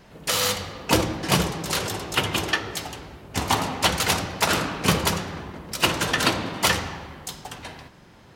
Flipperi, peliautomaatti / Pinball, an old pinball machine, 1960s, mechanical playing sounds in an echoing hall
Flipperi, 1960-luku. Mekaanisia peliääniä isossa kaikuvassa tilassa.
Paikka/Place: Suomi / Finland / Helsinki, Natsa (Nylands Nation)
Aika/Date: 17.02.1970
Field-Recording, Device, Games, Yle, Laitteet, Laite, Pelaaminen, Suomi, Peli, Pelit, Yleisradio, Pinball-game, Finland, Game, Arcade-game, Peliautomaatti, Finnish-Broadcasting-Company, Soundfx, Tehosteet